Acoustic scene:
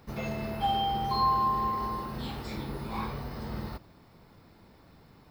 elevator